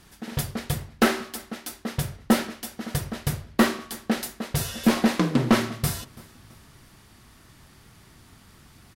A straight drum beat from the song "The what ifs" played by me.